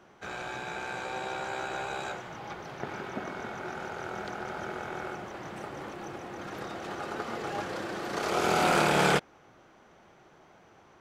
Auto Rickshaw - Pass By
Bajaj Auto Rickshaw, Recorded on Tascam DR-100mk2, recorded by FVC students as a part of NID Sound Design workshop.
Richshaw, Rick, Auto, Autorickshaw, Ric, Tuk, India